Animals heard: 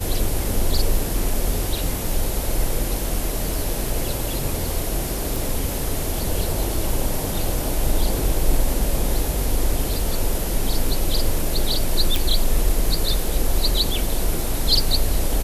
House Finch